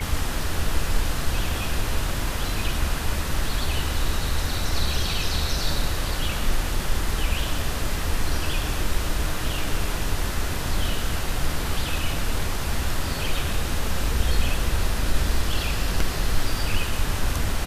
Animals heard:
Ovenbird, Red-eyed Vireo